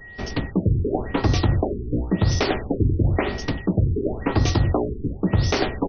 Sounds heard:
drum, drum kit, percussion, musical instrument, music